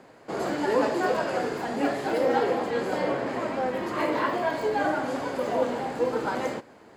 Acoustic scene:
crowded indoor